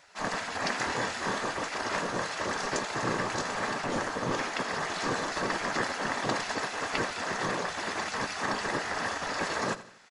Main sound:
washing machine